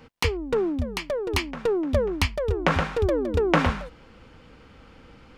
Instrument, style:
drum kit, soul